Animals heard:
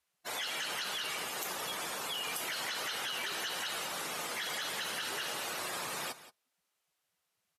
American Robin, Steller's Jay